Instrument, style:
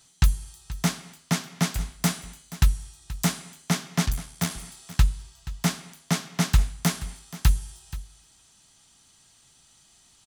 drum kit, rock